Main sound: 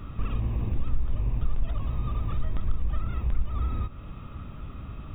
mosquito